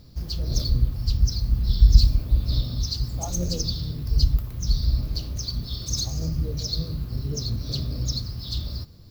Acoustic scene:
park